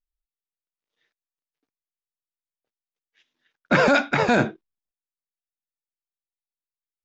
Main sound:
cough